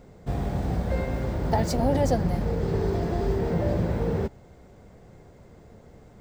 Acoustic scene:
car